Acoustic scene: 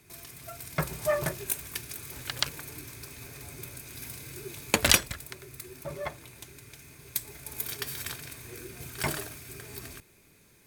kitchen